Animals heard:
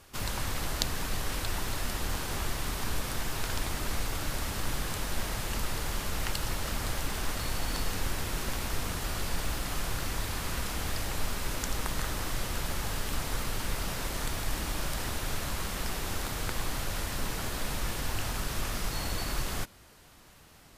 Black-throated Green Warbler